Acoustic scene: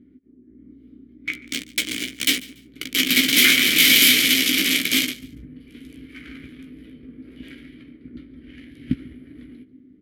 restroom